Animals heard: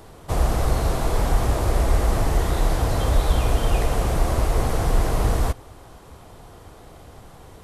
Veery